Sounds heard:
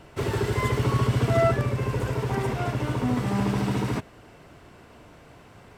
engine